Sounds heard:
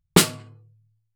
snare drum, drum, percussion, musical instrument, music